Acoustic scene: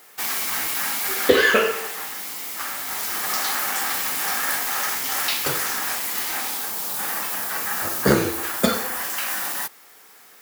restroom